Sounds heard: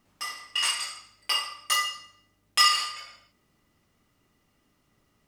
glass